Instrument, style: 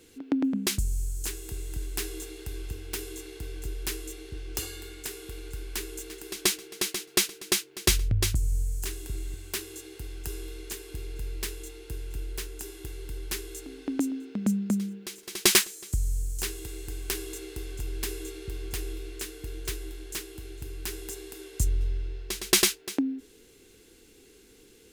drum kit, latin